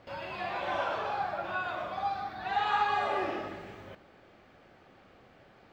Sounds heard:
cheering, shout, human group actions, human voice